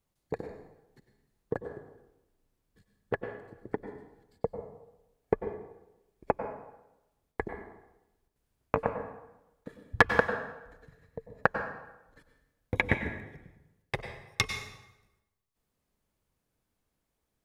sonidos madera
close-up, friction, golpe, hit, madera, tap, wood, wooden